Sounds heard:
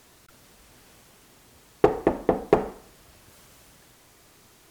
knock, door, domestic sounds and home sounds